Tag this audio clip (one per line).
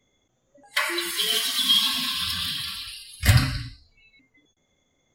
close
metal
opening
window